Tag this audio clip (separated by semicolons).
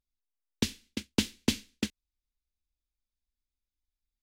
hiphop; rap; snare